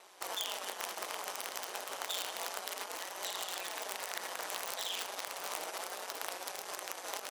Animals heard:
Boat-billed Flycatcher